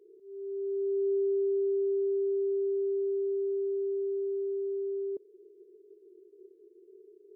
marion herrbach01
description de base: son généré sur Audacity. Onde sinusoide. 350Hz. fondu en ouverture.
Typologie: continu tonique
morphologie:
- masse: son seul tonique
- timbre harmonique: son terne, mou, sonorité basse
- grain: son lisse
- allure: son continu
- dynamique: attaque douce (fondu en ouverture) puis régulier.
-profil mélodique: son glissant, continu comme un sifflement.